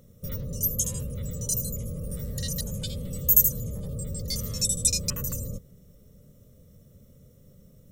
cinestory9shipbridge2
ambience, ambient, atmosphere, background, bridge, dark, deep, drive, drone, effect, electronic, emergency, energy, engine, future, futuristic, fx, hover, impulsion, machine, noise, pad, Room, rumble, sci-fi, sound-design, soundscape, space, spaceship, starship